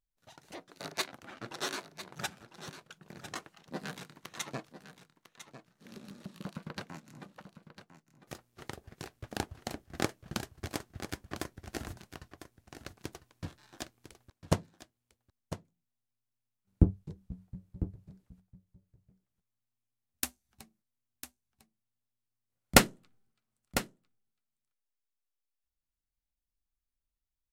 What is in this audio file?
Percussive sequence interrupted by a balloon blowing up, squeaks, letting air out; hisses and thick streams, tying the balloon off, bouncing the balloon, general balloon noise.
air, balloon, balloon-blowing, bouncing, hiss, percussive, squeak, stream, tying